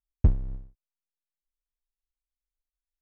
C Kicks - Semi Short C Kick
Square wave > Filter > Pitch Mod > Hard Compression for Transients
trap, hard, Punch